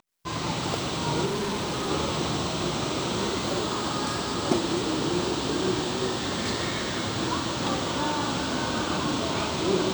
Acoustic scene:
park